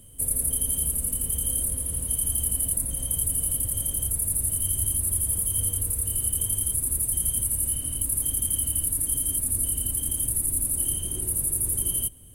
hereg hungary grain field 2 20080712
Summer night ambience, with combine harvesters and a motorcycle far away. Recorded at a grain field near the village Héreg using Rode NT4 -> custom-built Green preamp -> M-Audio MicroTrack. Unprocessed.
hungary, wind, combine, cicades, night, weed, summer, motorcycle, crickets